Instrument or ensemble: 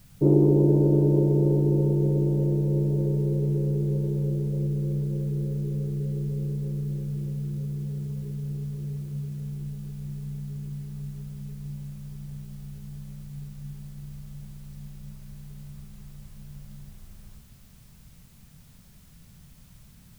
gong